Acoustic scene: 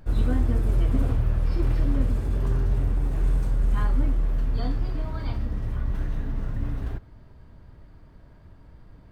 bus